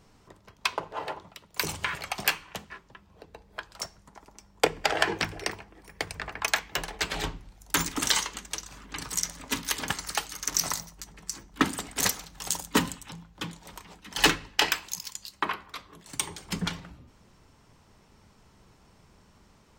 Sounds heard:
door open close, keychain